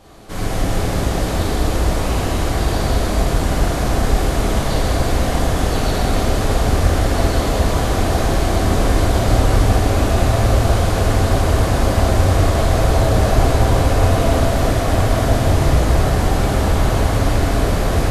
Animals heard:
American Goldfinch, Great Crested Flycatcher